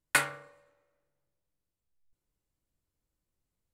hit - metallic - trailer - metal fender 01
Hitting a trailer's metal fender with a wooden rod.
wooden, metallic, metal, fender, bang, clang, wood, hit, percussive, strike, trailer, impact